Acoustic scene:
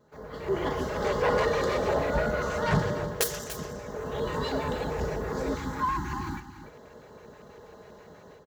park